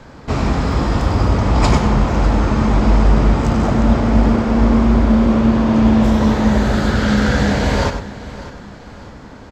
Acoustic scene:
residential area